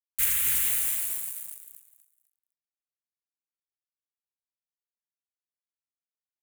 Future Impact
An experimental impact sound made in absynth 5 and alchemy.
electronic, transition, digital, impact, fx, sci-fi, hit, future, effect